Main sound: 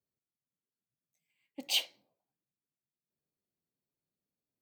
sneeze